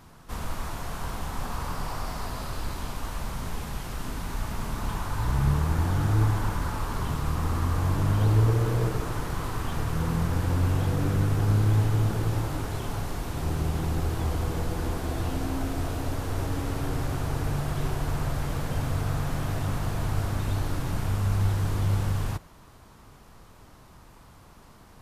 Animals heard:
Pine Warbler, Red-eyed Vireo